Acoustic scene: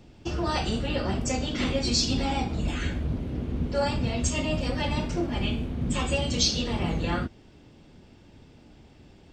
subway